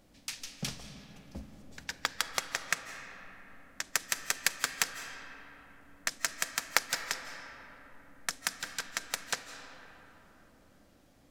Metal and Glass Foley
What happens when you put me in a room with a metal radiator, metal ruler, a glass jar with a metal lid and a Zoom H2.
Edited with Audacity.
shake, heater, vibrating, ruler, vibrate, shaker, rubbing